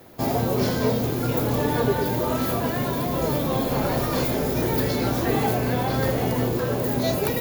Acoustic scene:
crowded indoor